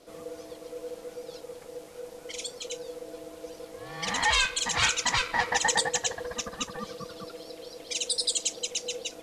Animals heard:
Chinese Hwamei, Erckel's Francolin, Hawaii Amakihi, Warbling White-eye, Wild Turkey